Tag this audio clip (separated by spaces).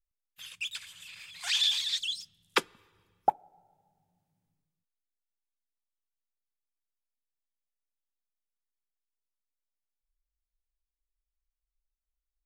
cheek kiss voice